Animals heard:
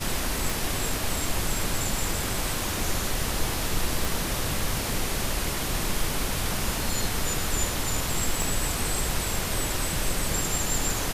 Golden-crowned Kinglet, Mountain Chickadee